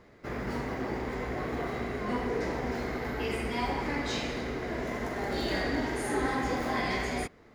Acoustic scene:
subway station